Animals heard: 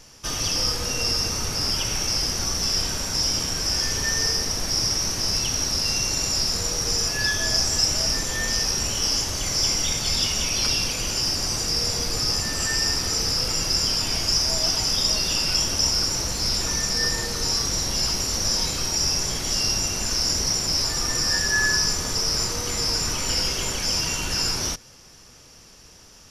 Buff-throated Saltator, Striped Cuckoo, Thrush-like Wren, Undulated Tinamou, White-lored Tyrannulet, White-winged Becard, unidentified bird